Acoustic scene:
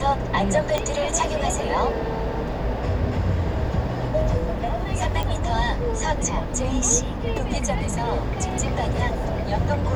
car